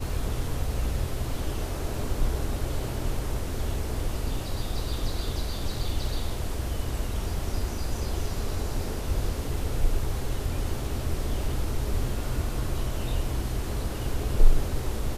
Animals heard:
Nashville Warbler, Ovenbird